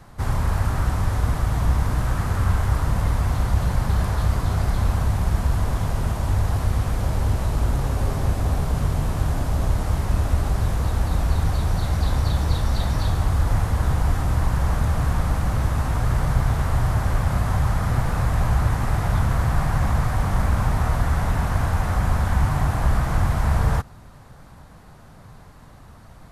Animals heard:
Ovenbird